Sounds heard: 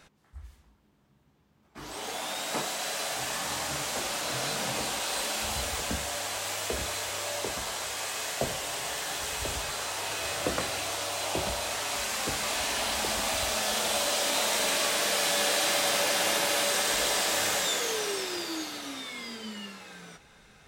footsteps, vacuum cleaner